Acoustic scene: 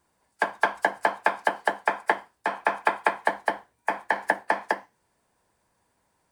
kitchen